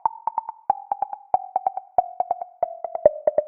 Galactic Percussive Synth
BPM, Beep, Synth, 140, Perc